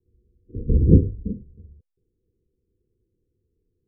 Door Open 1
Wooden Door Open Opening
door, opening, open, wooden